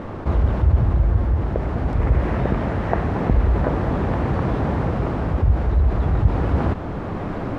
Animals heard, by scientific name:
Cicadetta cantilatrix